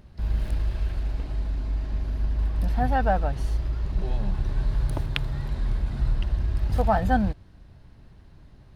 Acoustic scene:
car